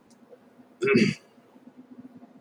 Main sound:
throat clearing